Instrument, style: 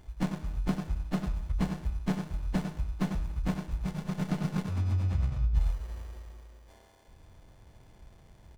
drum kit, punk